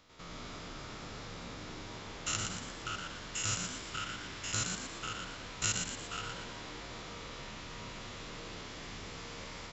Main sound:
valve